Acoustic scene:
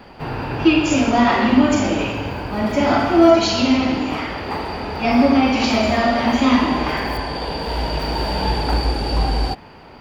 subway station